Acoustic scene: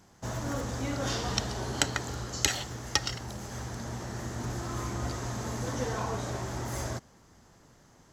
restaurant